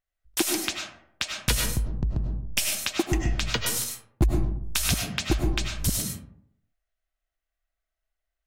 TechOddLoop1 LC 110bpm
Odd Techno Loop